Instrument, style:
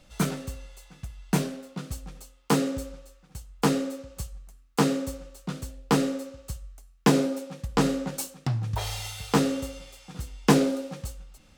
drum kit, rock